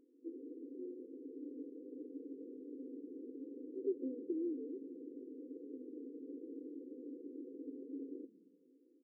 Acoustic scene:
car